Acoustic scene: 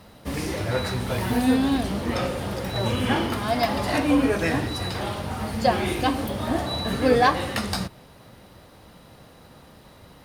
restaurant